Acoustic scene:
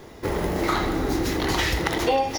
elevator